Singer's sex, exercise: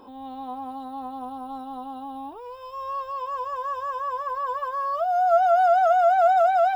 female, long tones